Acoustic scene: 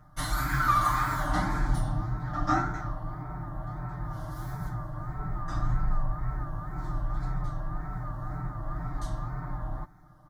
elevator